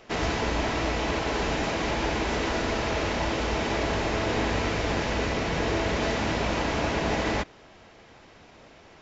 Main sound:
fan